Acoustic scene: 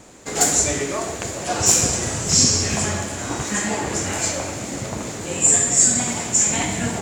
subway station